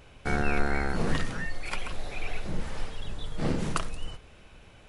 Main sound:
cow moo